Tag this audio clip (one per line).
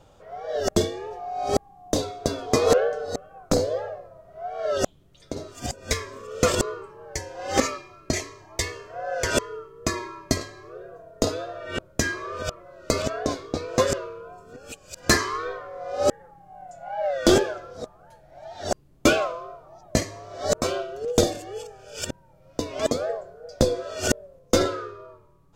Water
Splash
Liquid
Springy
Boing
Bowls